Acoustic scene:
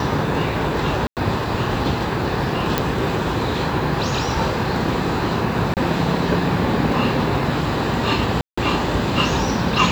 park